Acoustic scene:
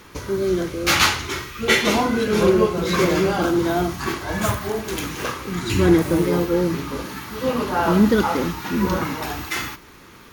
restaurant